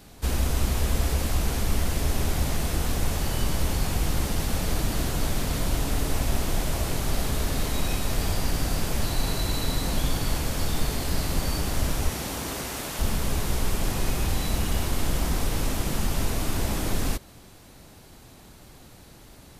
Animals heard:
Hermit Thrush, Winter Wren